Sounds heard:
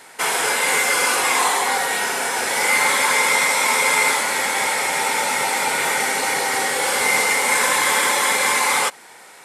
domestic sounds and home sounds